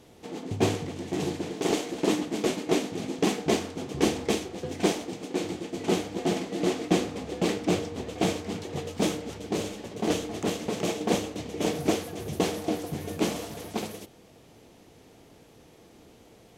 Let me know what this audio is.
Arreglos para batería de Samba :: Arrangements for samba drums
Fragmentos del taller "Arreglos especiales para batería de samba" de Giuliano Lucarini, en el encuentro de batucadas del festival GreDrums en Casavieja.
Sonido de tambores y de voces intentando llevar un ritmo, comentarios del profesor.
Fragments of the workshop "Special arrangements for samba drums" by Giuliano Lucarini, at the meeting of batucadas within GreDrums festival in Casavieja.
Sound of drums and voices trying to keep rhythm, teacher comments.
Microphones: Sennheiser MKE 400 + ZOOM H2
batucada, Casavieja, drums, instrumentos, percussion, samba, Spain, tambores